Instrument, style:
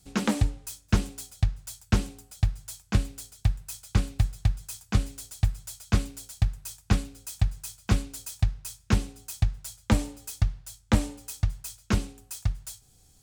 drum kit, dance